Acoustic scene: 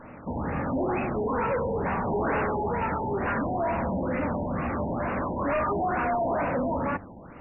restaurant